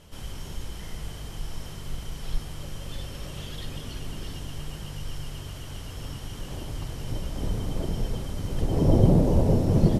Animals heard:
Orange-fronted Parakeet